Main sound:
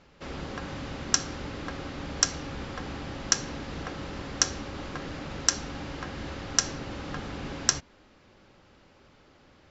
valve